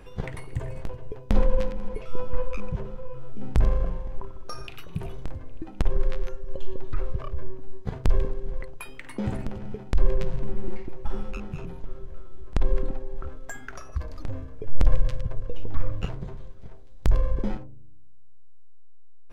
doggy glitch45
lowercase minimalism quiet sounds
lowercase, quiet, minimalism